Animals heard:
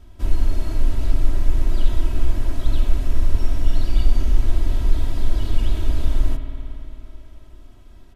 Black-throated Green Warbler, Ovenbird, Red-eyed Vireo